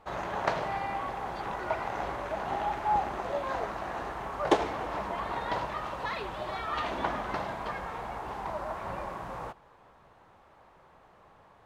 after school os.sobieskiego 06.04.2016
06.04.2016: soundwalk with my student (exercise during Ethnological Workshop: Anthropology of Sound). The Os. Sobieskiego in Poznań. Ambience of Os. Sobieskiego in front of the Snow White Preschool. Recordist: Zuzanna Pińczewska.
ambience, atmosphere, fieldrecording, Os, Pozna, Sobieskiego, soundscape, soundwalk